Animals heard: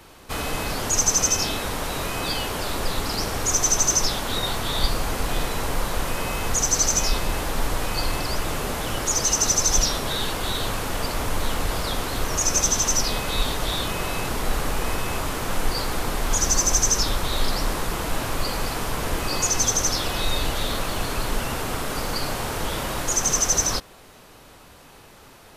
Dusky Flycatcher, Mountain Chickadee, Mountain Quail, Red-breasted Nuthatch